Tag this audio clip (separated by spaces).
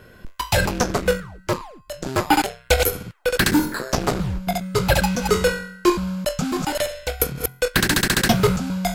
sounds weird beats